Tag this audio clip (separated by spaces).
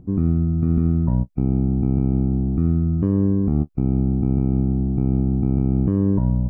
bass dance electro electronic loop synth techno trance